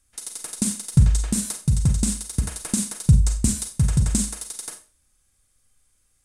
Some drum`n`bass beat i made.
808, audiotool, base, drum, tr